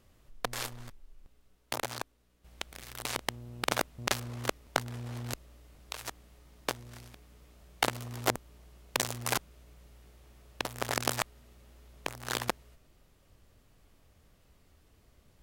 Shorted out leads of a 12volt transformer. SM58 to Mackie to Extigy sound card